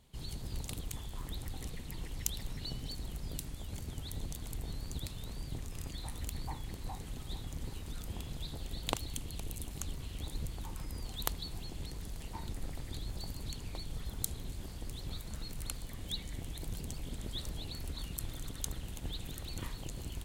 bonfire in garden
I recorded a bonfire in my garden, one quiet evening. In the background there's a lot of birdsong and maybe a little noise from the kitchen, inside the house if you listen carefully. At some point there's a dog laying down beside me, but it's hard to hear.
This was recorded with a Sony HI-MD walkman MZ-NH1 minidisc recorder and a pair of binaural microphones. Edited in Audacity 1.3.9
binaural, birds, bonfire, burning, fire, garden